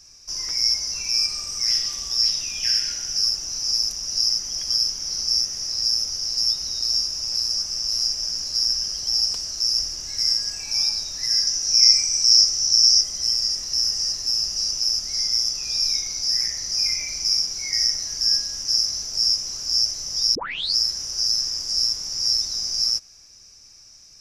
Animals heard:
Black-faced Antthrush, Gray Antbird, Hauxwell's Thrush, Piratic Flycatcher, Screaming Piha